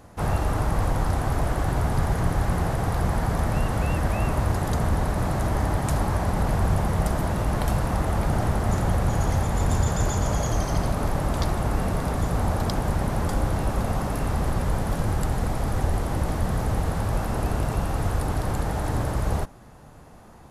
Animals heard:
Downy Woodpecker, Tufted Titmouse